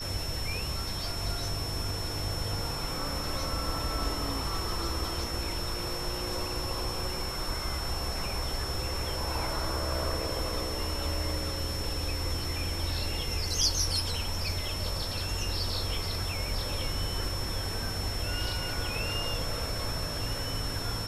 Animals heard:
Blue-naped Mousebird, Brimstone Canary